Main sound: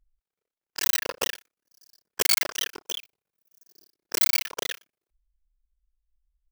cough